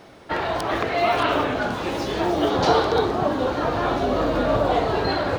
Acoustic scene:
subway station